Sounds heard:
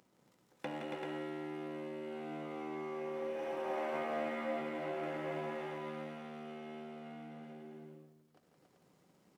bowed string instrument, musical instrument, music